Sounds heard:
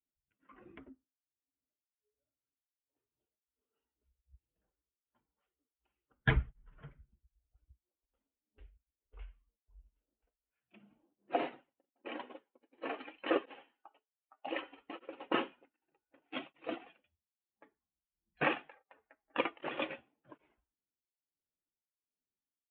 cutlery dishes, footsteps, wardrobe drawer open close, window open close